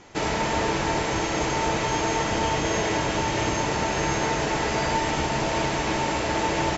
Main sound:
fan